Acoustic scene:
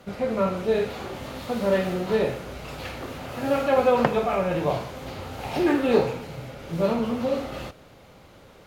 restaurant